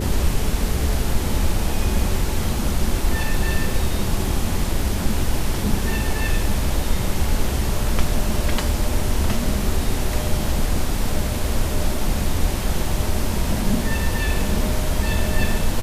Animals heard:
Blue Jay